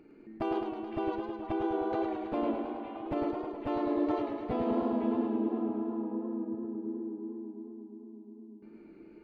guitar chord rhytam 2
fusion, pattern, guitar, acid, groovie, funk, licks, jazz, jazzy